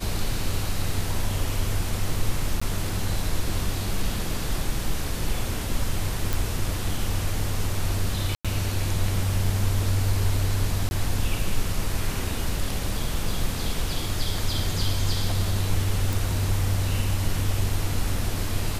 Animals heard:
Ovenbird, Red-eyed Vireo